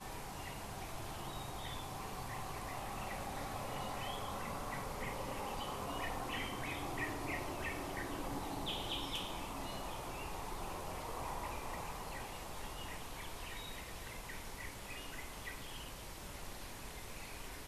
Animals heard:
Yellow-whiskered Greenbul